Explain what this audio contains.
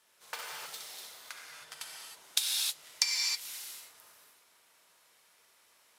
20141118 bike lock clicking H2nextXY
Sound Description: a bike lock was closed
Recording Device: Zoom H2next with xy-capsule
Location: Universität zu Köln, Humanwissenschaftliche Fakultät, Herbert-Lewin-Str. in front of the IBW building
Lat: 50.93361
Lon: 6.91094
Date Recorded: 2014-11-18
Recorded by: Rebecca Will and edited by: Darius Thies
This recording was created during the seminar "Gestaltung auditiver Medien" (WS 2014/2015) Intermedia, Bachelor of Arts, University of Cologne.